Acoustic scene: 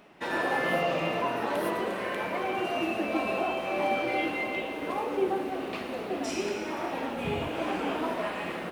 subway station